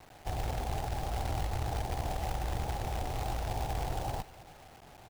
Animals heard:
Northern Cardinal, unidentified bird